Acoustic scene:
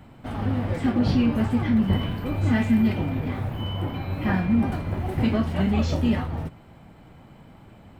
bus